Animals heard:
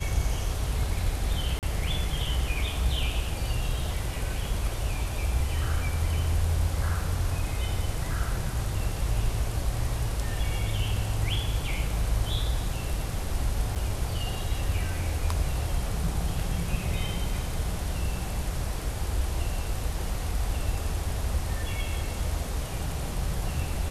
Baltimore Oriole, Red-bellied Woodpecker, Scarlet Tanager, Wood Thrush